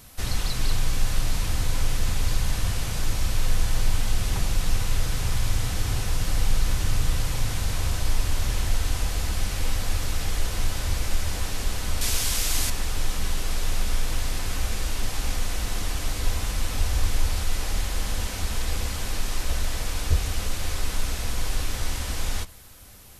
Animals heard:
Hawaii Amakihi